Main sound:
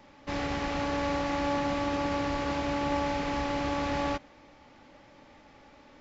fan